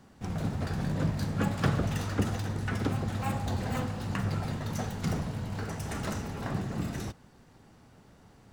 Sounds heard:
sliding door, door, domestic sounds and home sounds